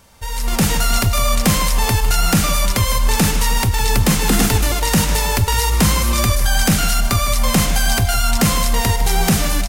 Busybody Loop
Another clip from one of my uncompleted tracks. Like all my loops, it is not even 50% finished and is for anybody to do as they wish.
compression, flange, hats, house, limiters, reverb